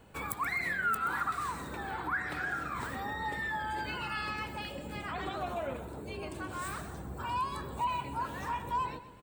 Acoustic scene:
park